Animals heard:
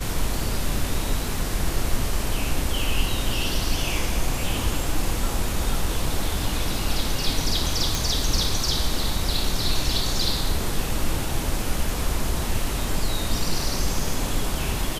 Black-throated Blue Warbler, Blackburnian Warbler, Eastern Wood pewee, Ovenbird, Scarlet Tanager, Veery